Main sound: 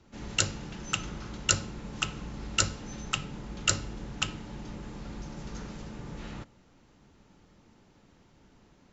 valve